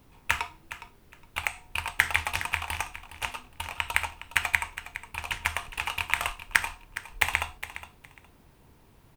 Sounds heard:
computer keyboard, typing, domestic sounds and home sounds